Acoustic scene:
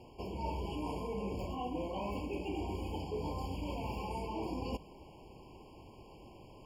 cafe